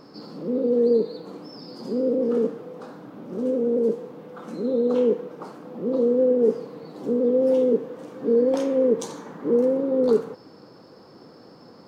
this cooing pigeon was recorded quite close, with Senn MKH60+MKH30 into FR2LE